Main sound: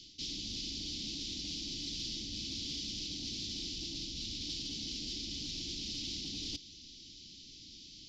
fan